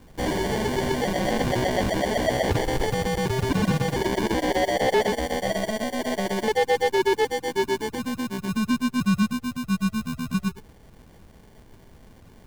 modulated lead synthesiser
electronica, soundscape